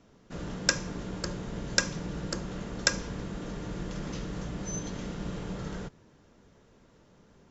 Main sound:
valve